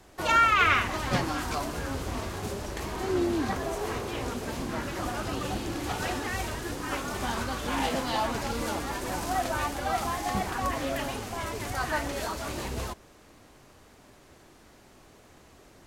Thailand Bangkok side street market walla voices +vendor shouting periodically close WARNING LOUD, and distant traffic